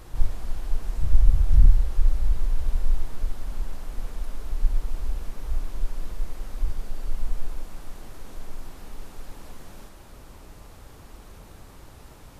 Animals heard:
Black-throated Green Warbler